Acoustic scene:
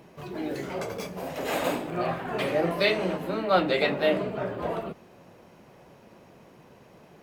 crowded indoor